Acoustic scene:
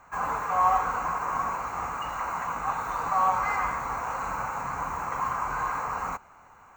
park